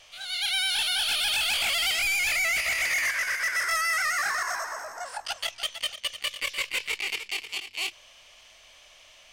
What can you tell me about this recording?
moan5 ECHO HIGH PITCH
moan 5 is like a witch cackle, this is the high pitch version. Done in audiocity by Rose queen of scream.
haunted, creepy, halloween